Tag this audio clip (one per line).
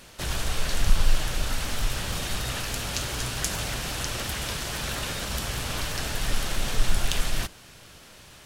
ambient
long
loop
ambiance
water